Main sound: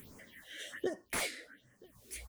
sneeze